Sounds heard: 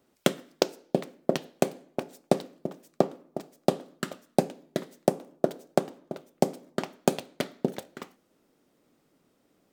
run